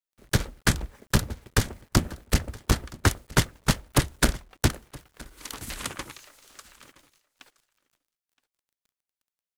Paper-covered Cardboard Impacts
Recording of me punching paper taped to a cardboard box full of VHS tapes in plastic shells, using a TASCAM DR-05X. Silences between hits removed in Audacity, used as sweetener for piñata impacts
You're welcome to share links to your work featuring this sound in the comment section.
While I appreciate and encourage you to credit this account in your work, it's not necessary.
cardboard, foley, hit, impact, paper, pinata, punch, thud